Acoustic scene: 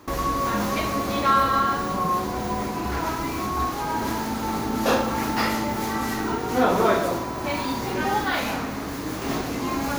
crowded indoor